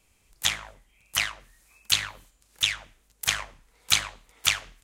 elastic booinnng
Weird sound made with a rubber band
elastic, notes, rubber-band, strange, weird